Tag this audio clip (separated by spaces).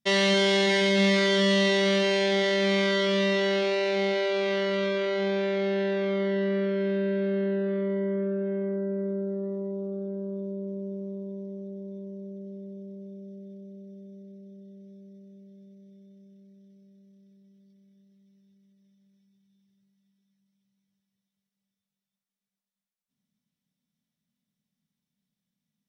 distorted distorted-guitar distortion guitar guitar-notes single single-notes strings